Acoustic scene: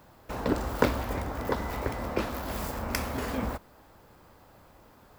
residential area